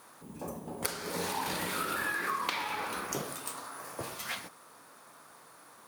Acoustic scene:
elevator